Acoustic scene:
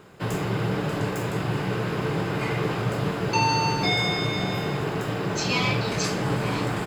elevator